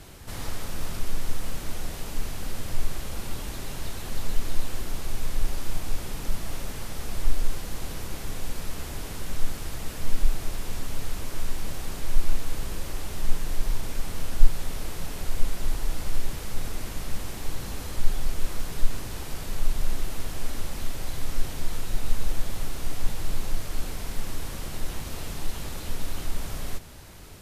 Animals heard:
Ovenbird, Winter Wren